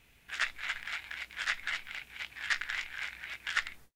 Tape Pill Bottle 7
Lo-fi tape samples at your disposal.
lofi, collab-2, bottle, Jordan-Mills